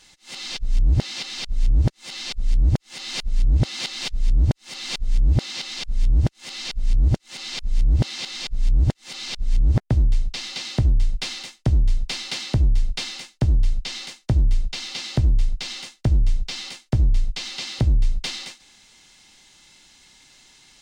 Energy Beat 3000 BOTH
Beat Rev And Nice , Goinn good
Acid, Byt, Main, Nice